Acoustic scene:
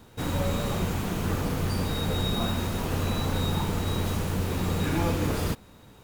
subway station